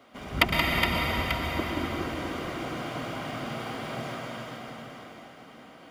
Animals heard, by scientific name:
Pseudochorthippus parallelus